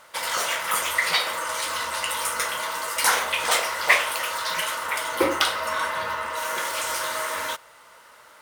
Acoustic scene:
restroom